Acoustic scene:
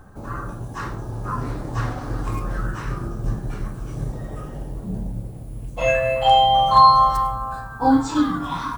elevator